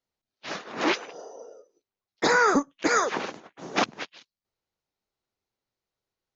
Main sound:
cough